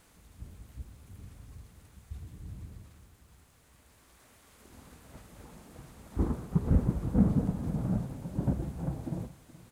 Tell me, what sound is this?
Some thunderclaps and a little bit of rain on tin roof.